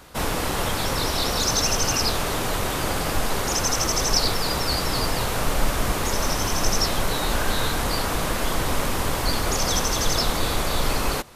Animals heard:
Dusky Flycatcher, MacGillivray's Warbler, Mountain Chickadee, Mountain Quail